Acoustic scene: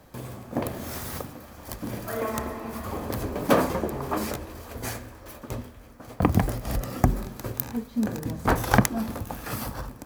elevator